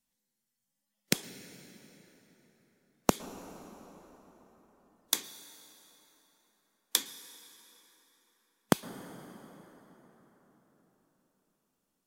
Might be useful for switches, buttons and situations where a clicking sound is needed.
switch, click, flip, off, turn, switches, switching, lamp, light, agaxly, desk